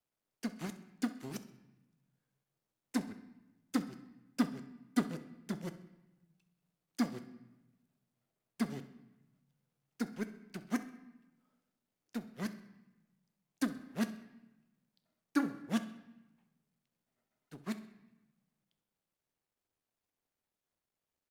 Some mediocre DJ scratch SFX - all done with my vocals, no processing.